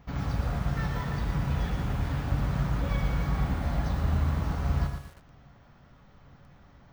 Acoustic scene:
residential area